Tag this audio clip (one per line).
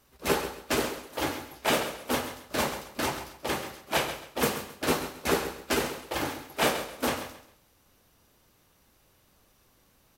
foley
war
March